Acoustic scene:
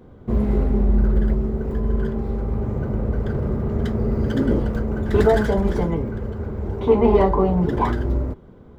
bus